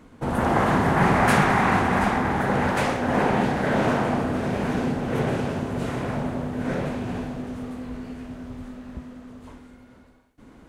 The microphone doesn't move, plagazul runs next to a wavy metal construction work sheet and touches his hand to it.
construction, metal-sheet, resonate, rubbing